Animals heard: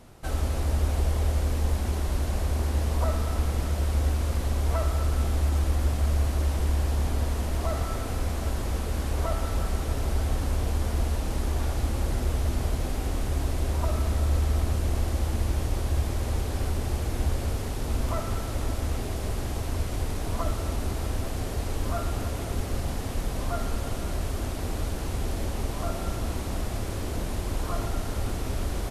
Canada Goose